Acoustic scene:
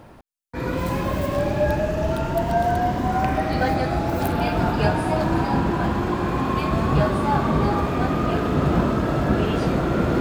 subway